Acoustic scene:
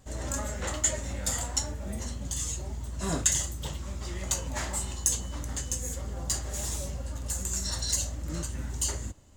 restaurant